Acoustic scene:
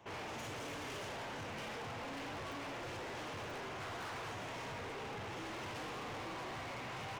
subway station